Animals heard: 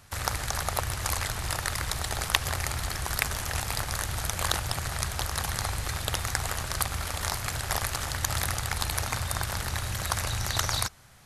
Ovenbird